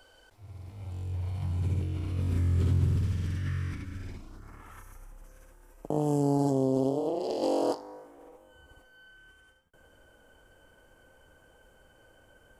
Simulated ambient alien sound created by processing field recordings in various software.